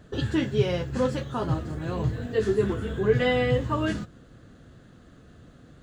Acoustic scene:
cafe